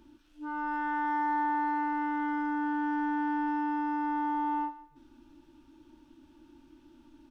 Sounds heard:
wind instrument and woodwind instrument, musical instrument, music